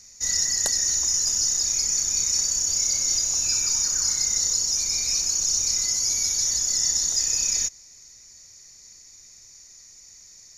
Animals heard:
Black-spotted Bare-eye, Goeldi's Antbird, Hauxwell's Thrush, Rufous-fronted Antthrush, Thrush-like Wren